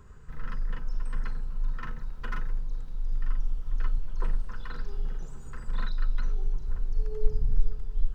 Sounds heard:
bird, wild animals, animal